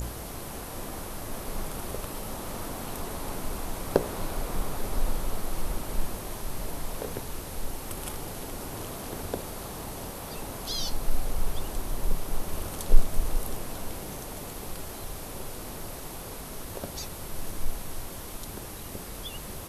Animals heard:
Hawaii Amakihi